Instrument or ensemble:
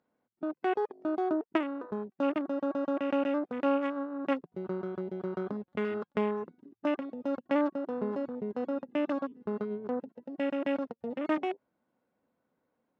acoustic guitar